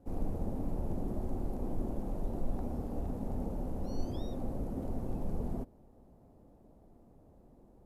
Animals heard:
Hawaii Amakihi